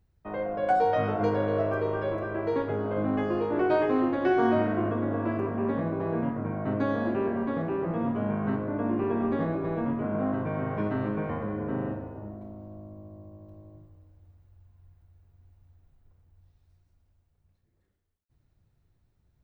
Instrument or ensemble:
solo piano